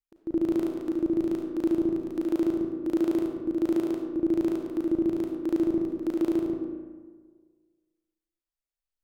A volume oscillation.